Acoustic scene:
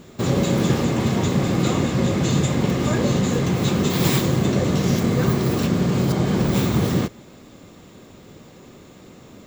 subway